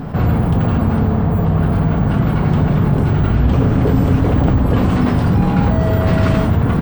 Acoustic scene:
bus